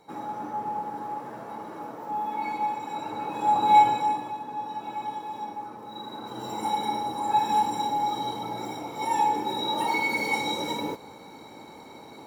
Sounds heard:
screech